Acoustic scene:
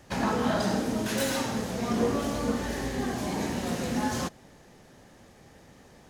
crowded indoor